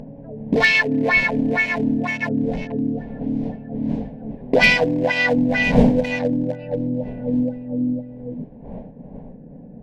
Wah-wah on stratocaster guitar. Recorded using Line6 Pod XT Live.